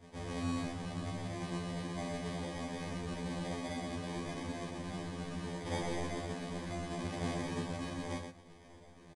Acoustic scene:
cafe